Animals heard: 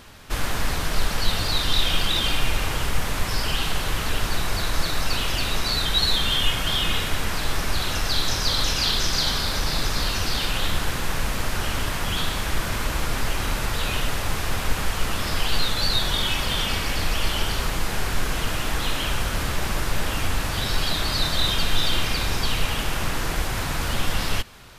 Ovenbird, Red-eyed Vireo, Veery